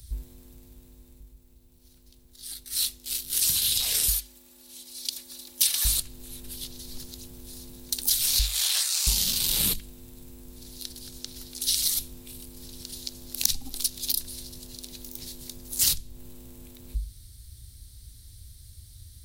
old navy glory